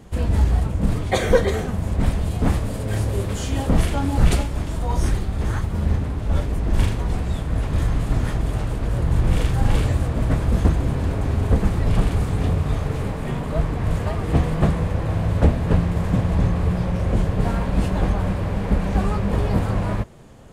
Tram rides over the bridge1
Tram rides over the bridge.
Recorded: 2012-11-05.
bridge, city, noise, town, tram